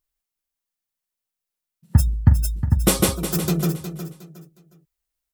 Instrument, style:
drum kit, funk